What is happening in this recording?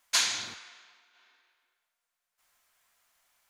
A Bushmaster's bolt being released.